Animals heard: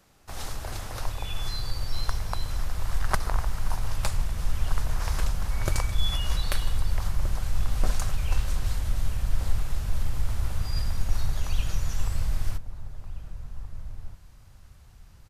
American Redstart, Hermit Thrush